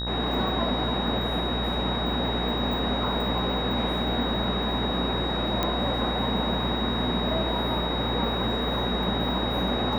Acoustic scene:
subway station